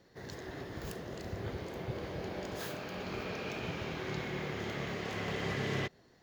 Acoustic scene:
residential area